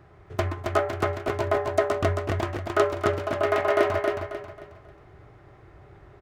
Doumbek Loop Stereo3
Recording of my personal Doumbek 12”x20” goblet hand drum, manufactured by Mid-East Percussion, it has an aluminum shell, and I installed a goat-skin head. Recording captured by X/Y orientation stereo overhead PZM microphones. I have captured individual articulations including: doum (center resonant hit), tek (rim with non-dominant hand), ka (rim with dominant hand), mute (center stopped with cupped hand), slap (flat of hand), etcetera. In addition I have included some basic rhythm loops which can be mixed and matched to create a simple percussion backing part. Feedback on the samples is welcome; use and enjoy!
African, Darabuka, Djembe, Doumbec, drum, dumbek, Egyptian, hand, Middle-East, percussion, Silk-Road, stereo, Tombek